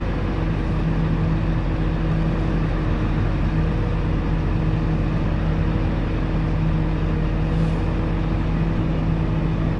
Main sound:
truck